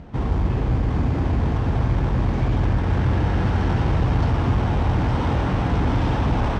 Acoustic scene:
residential area